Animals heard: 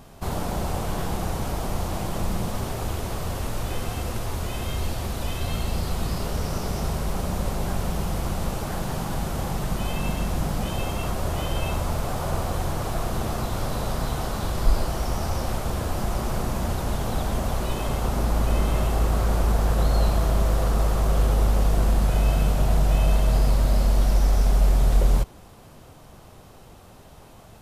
American Goldfinch, Eastern Wood pewee, Northern Parula, Ovenbird, Red-breasted Nuthatch